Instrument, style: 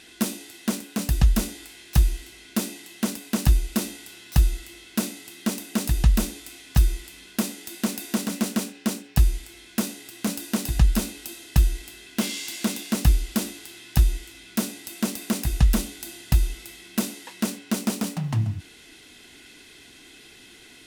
drum kit, rock